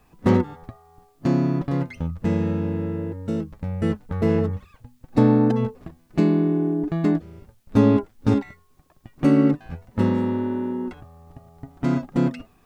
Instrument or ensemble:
acoustic guitar